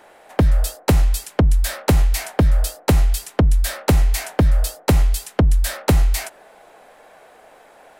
Tight Metallic Drum Loop
Sharp and tightly timed and EQ'd dance drum loop with metallic percussion.